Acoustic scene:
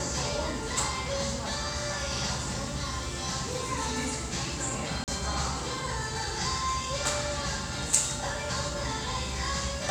restaurant